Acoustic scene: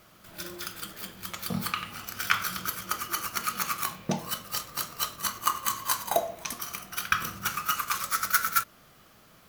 restroom